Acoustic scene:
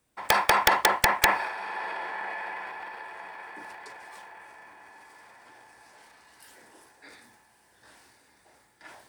kitchen